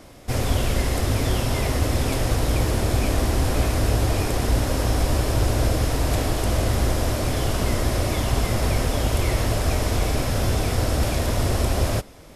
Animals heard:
Northern Cardinal